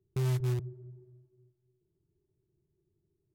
Same as allydmg but bit crushed.
notch, crush, short, bit, lfo, filter, reverb, square